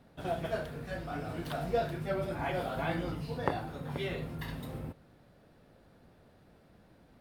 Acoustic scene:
restaurant